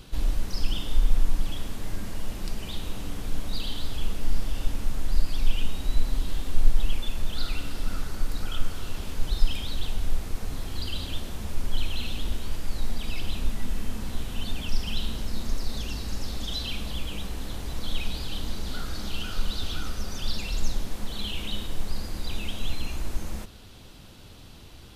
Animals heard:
American Crow, Black-and-white Warbler, Chestnut-sided Warbler, Eastern Wood pewee, Hermit Thrush, Ovenbird, Red-eyed Vireo